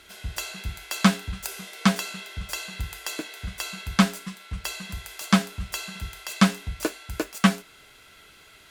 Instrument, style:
drum kit, latin